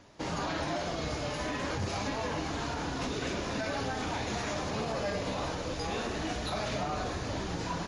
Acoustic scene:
crowded indoor